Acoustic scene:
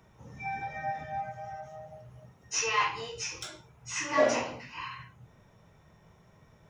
elevator